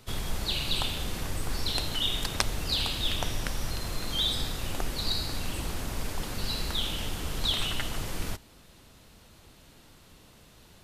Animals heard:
Black-throated Green Warbler, Blue-headed Vireo